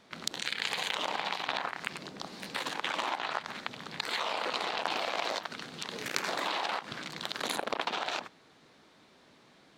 05 walk gravel
Gravel is štěrk. I did not know. Now I do. Heres the sound